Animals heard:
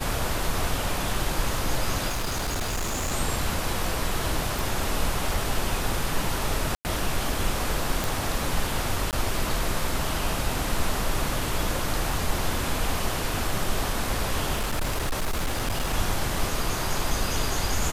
Blackburnian Warbler